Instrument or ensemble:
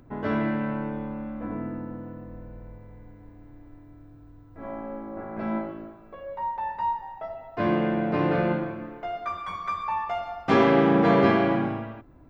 solo piano